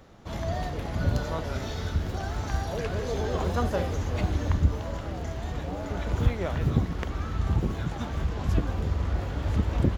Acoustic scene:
street